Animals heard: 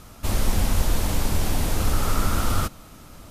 Hairy Woodpecker